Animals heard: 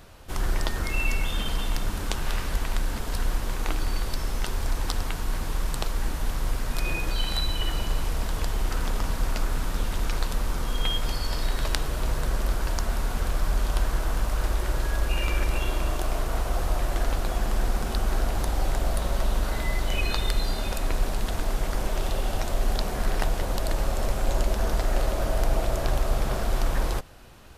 Hermit Thrush, Ovenbird, Red-winged Blackbird